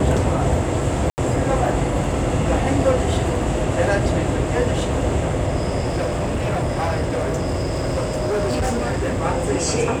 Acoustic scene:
subway